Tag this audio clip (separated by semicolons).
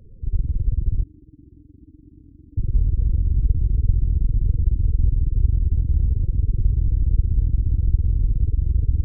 engine; plane